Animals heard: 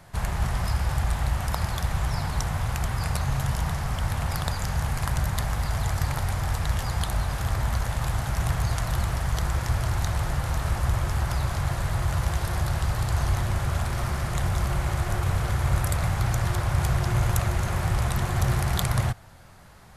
American Goldfinch